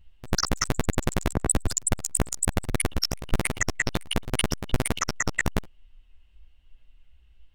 Feedback Phaser
PH-90 Phaser's feedback.
distortion, processing, feedback, phaser, Random